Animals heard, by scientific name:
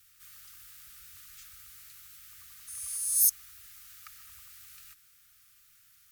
Poecilimon artedentatus